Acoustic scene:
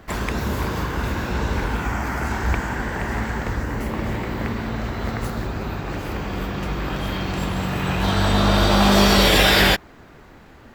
street